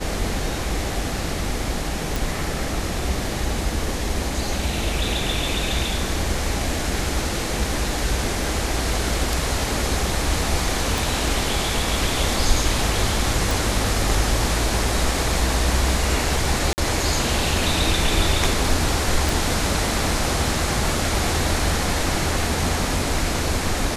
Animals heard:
House Wren